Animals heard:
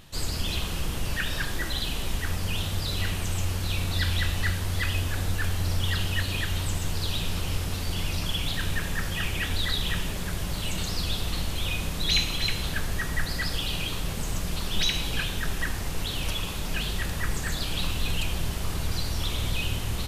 American Robin, Red-eyed Vireo